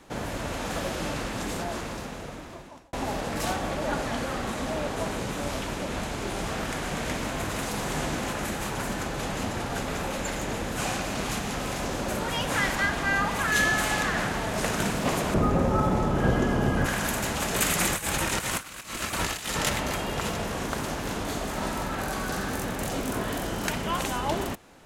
BKK airport with announcement
Bangkok airport departure lounge with announcement in Thai.